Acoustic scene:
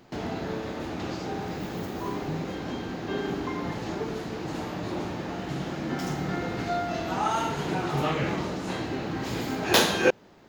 cafe